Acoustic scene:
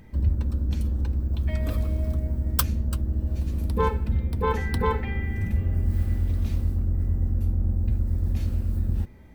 car